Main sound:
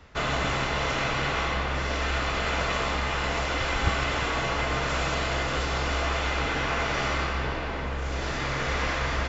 fan